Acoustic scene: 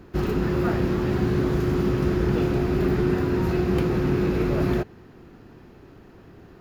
subway